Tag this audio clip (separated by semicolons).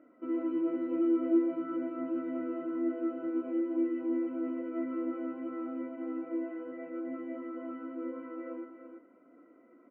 lonely; drone; beautiful; sad; ambient; evolving; smooth; dreamy